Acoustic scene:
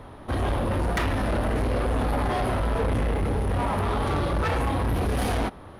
cafe